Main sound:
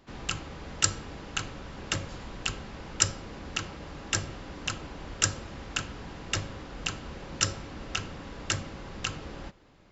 valve